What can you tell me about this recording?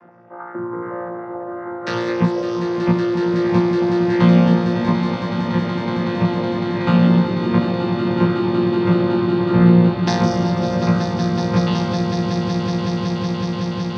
Piano/Synth & Drums - (90bpm)
List of all sounds and license's below.
This sound contains loop points for seamless looping.
Drum Hits » Driven Snare by eryps
Odd Samples » Gas Bottle Perc1 by oddsamples
DIY Drum Kit » 80s Hat by Hard3eat
Electronic Closed High Hats » Electronic Closed High Hat #1 by IanStarGem
kicks & bass sounds » Punchy Trance Kick 2 by waveplay
snare by ojirio
bass, beat, dance, drum, drum-loop, drums, groovy, hat, kick, loop, percussion, piano, rhodes, snare, synth